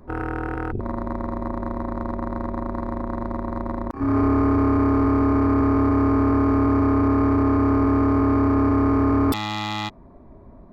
scientific apparatus-cart(03)
The sound is what I know of the tones and general electronic
sounds that scientific instruments make in laboratories.
Partly imagined, partly from documentaries.